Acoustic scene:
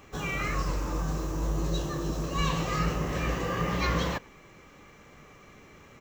residential area